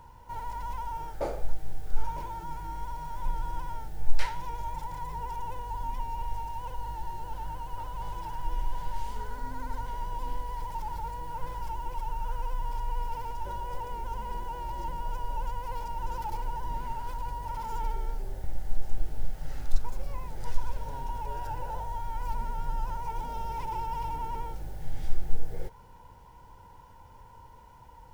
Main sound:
mosquito